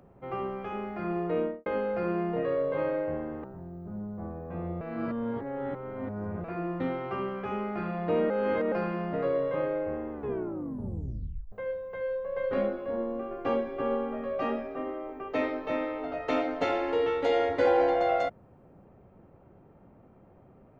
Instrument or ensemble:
solo piano